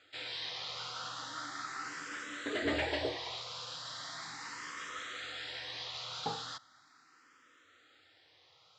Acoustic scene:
restroom